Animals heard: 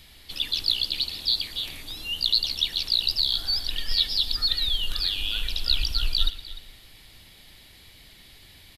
Erckel's Francolin, Eurasian Skylark